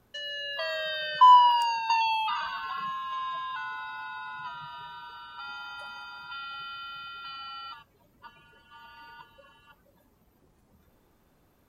when the toys go winding down
My daughter's song-box was running low on batteries. This is the last sound I could squeeze out of it.
sad, toy, music, down